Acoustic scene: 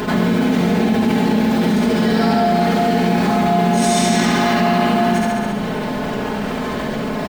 subway station